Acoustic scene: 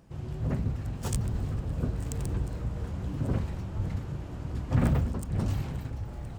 bus